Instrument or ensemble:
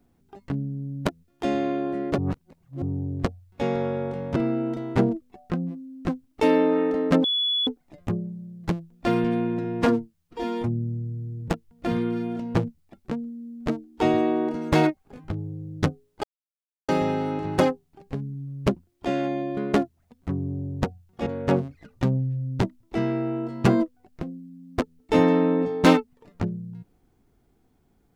acoustic guitar